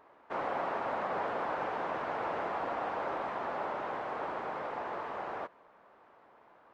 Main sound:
wind